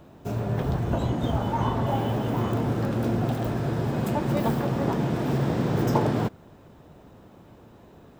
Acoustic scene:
subway station